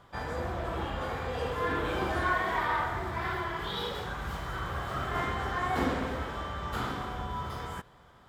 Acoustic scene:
restaurant